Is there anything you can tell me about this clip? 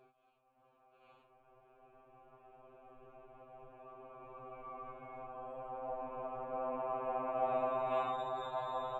Growling Build up, Key tone end
A gradual growling bea with a deep tone to a scattered high note ending.